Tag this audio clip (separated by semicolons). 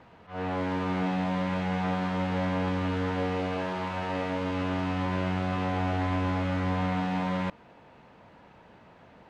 Strings; Multisample; Synth; Bowed